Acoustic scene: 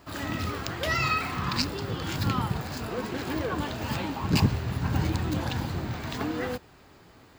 park